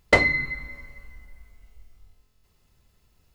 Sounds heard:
piano, keyboard (musical), musical instrument, music